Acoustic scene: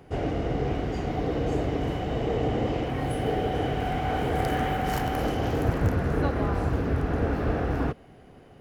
subway